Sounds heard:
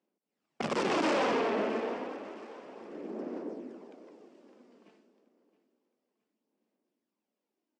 explosion